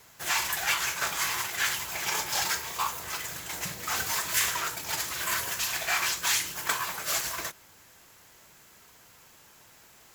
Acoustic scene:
kitchen